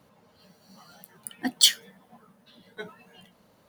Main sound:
sneeze